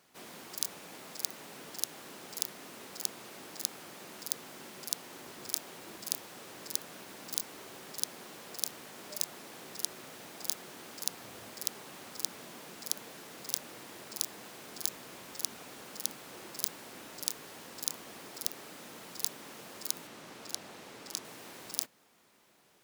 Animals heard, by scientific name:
Ctenodecticus major